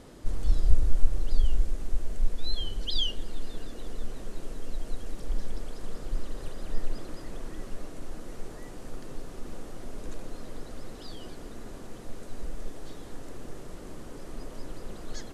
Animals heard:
Hawaii Amakihi